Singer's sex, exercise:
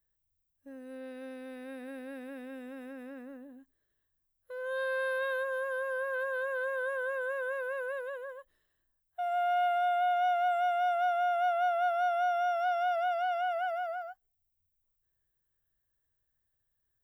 female, long tones